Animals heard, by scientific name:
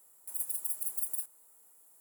Tettigonia viridissima